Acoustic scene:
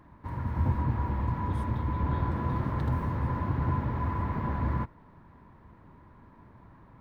car